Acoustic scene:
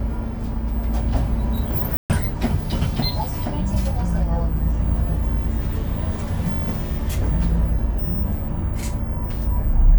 bus